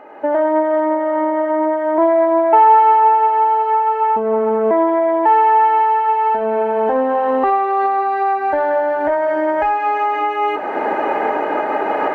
Morphagene reel. Piano loop no splices
mgreel, morphagene, loop, piano